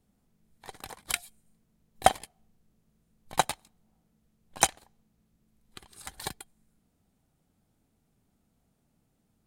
Dropping pencils into a soda can (with the top cut off)
Recorded with tascan DR40 (if anyone actually cares about that stuff)
can, drop, soda, aluminum, pencil